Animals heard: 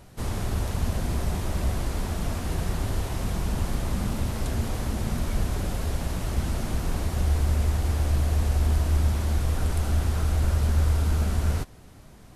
American Crow